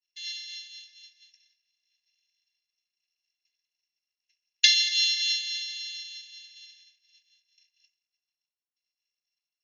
Piano C6 2 keer
In the rehearsal room stands a very detuned piano, the mechanism is out, I plucked the strings and recorded a couple. Here C6 string plucked. Recorded with Sony PCM D50.